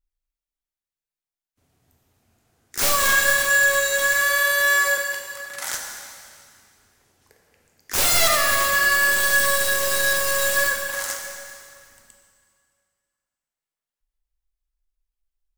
typical roll-out whistle